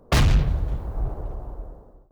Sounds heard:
explosion